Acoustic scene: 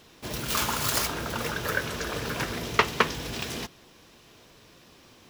kitchen